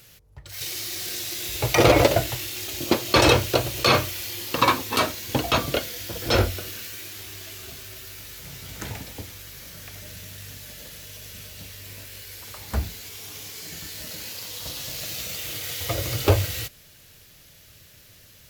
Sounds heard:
cutlery dishes, running water, wardrobe drawer open close